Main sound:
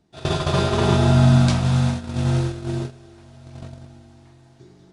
hiccup